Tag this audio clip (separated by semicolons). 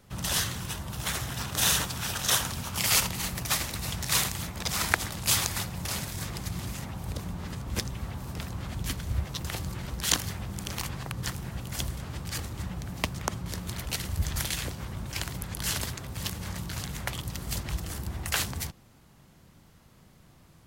footsteps; hum; leaves; generator; fall; walk; walking; autumn; sidewalk